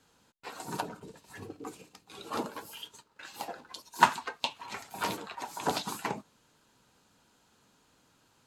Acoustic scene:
kitchen